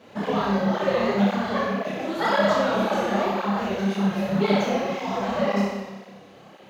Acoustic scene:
crowded indoor